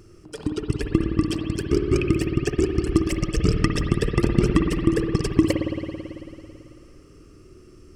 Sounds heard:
gurgling, water